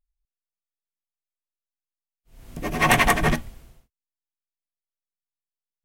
Writing a signature with ballpoint pen
CZ, Czech, Panska